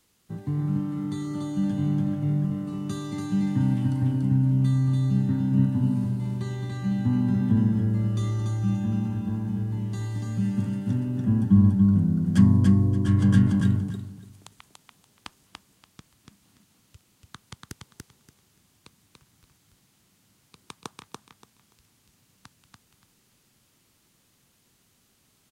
sad melody (guitar)
guitar, melody, sad, sadness